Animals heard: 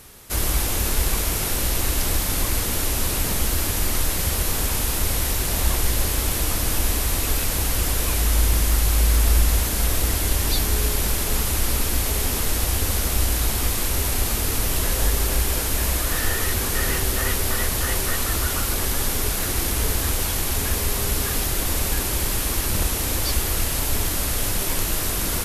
Erckel's Francolin, Hawaii Amakihi